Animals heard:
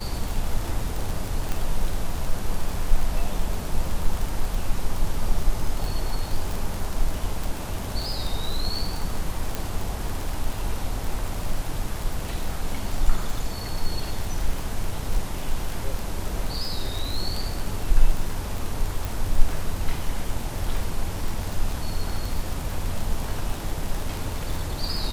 Black-capped Chickadee, Black-throated Green Warbler, Eastern Wood pewee